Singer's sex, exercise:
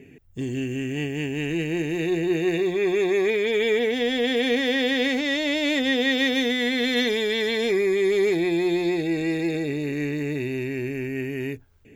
male, scales